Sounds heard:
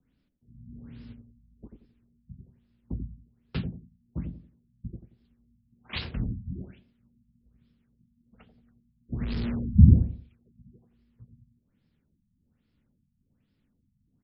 door open close, footsteps